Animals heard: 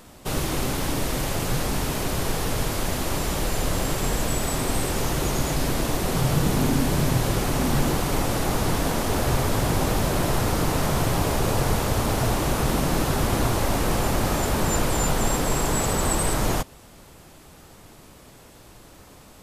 Golden-crowned Kinglet